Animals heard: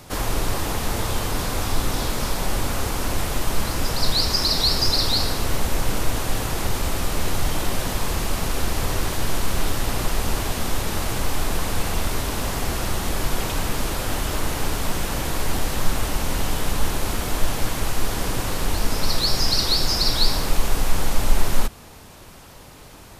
Common Yellowthroat, Ovenbird